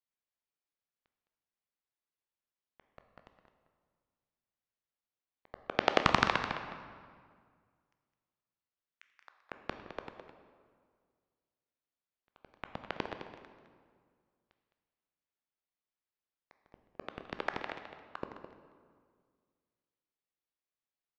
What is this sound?
Bats in Coldfall Wood
Bats recorded at 45 KHz.
Bats, Nature, location-recording